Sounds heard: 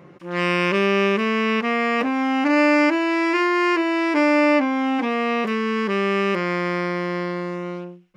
wind instrument and woodwind instrument, musical instrument, music